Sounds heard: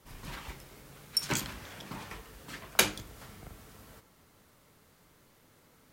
footsteps, keychain, light switch